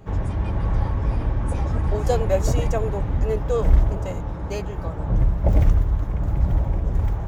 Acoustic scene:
car